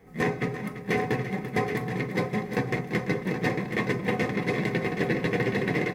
spinning bowl until it stops
inside-sample, spinning-bowl, bowl, spinning